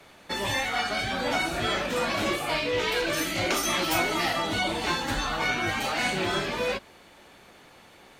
A nighttime pub in Northern Ireland. We hear the chatter of lively voices, with traditional Irish music playing in the background. A bit of rattling silverware as well.